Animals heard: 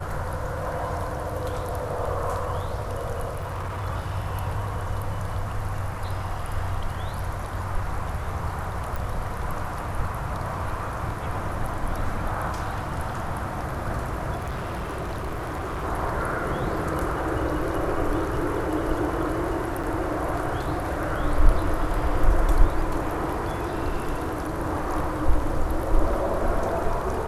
Northern Cardinal, Red-winged Blackbird